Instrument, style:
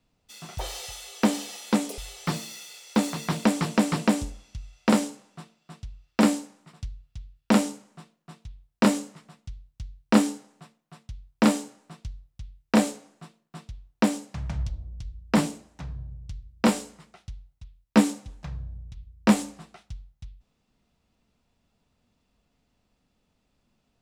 drum kit, funk